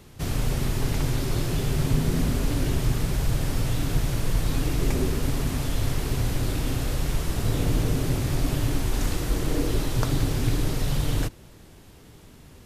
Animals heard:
Red-eyed Vireo